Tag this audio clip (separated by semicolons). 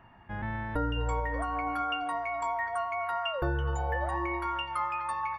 burial; cemetery; halloween; loop; music; organ; stupid; theremin; worrying